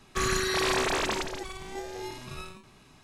Patching with eurorack analog modular synth. No external effect or computers used here.
analog, glitch, mayhem, modular, noise, sfx, synth